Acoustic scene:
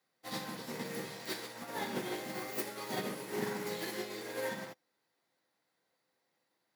cafe